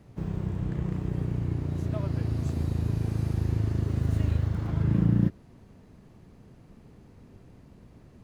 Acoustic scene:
street